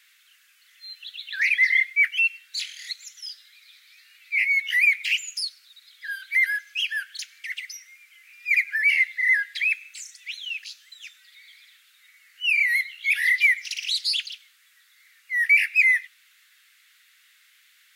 I put my microphones on my roof to be ready to record the birdsong early in the sunrise. Then there was a blackbird sitting close to the microphone and sang.
microphones two CM3 from Line Audio
And windshields from rycote